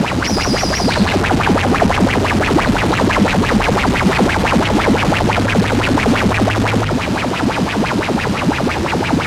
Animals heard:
Red Crossbill, Yellow-rumped Warbler